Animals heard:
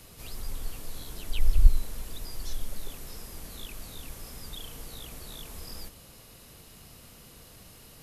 Eurasian Skylark, Hawaii Amakihi